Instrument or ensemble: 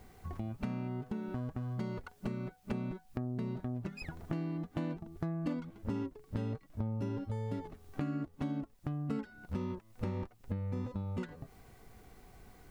acoustic guitar